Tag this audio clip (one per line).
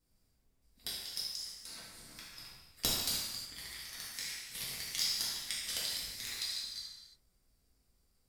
grinding
texture
synthetic
material
plastic
shaking